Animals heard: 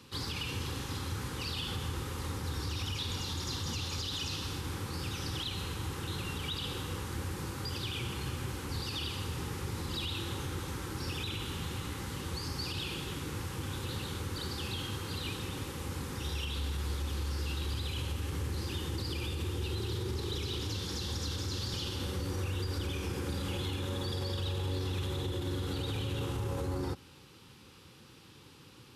Hairy Woodpecker, Ovenbird, Red-eyed Vireo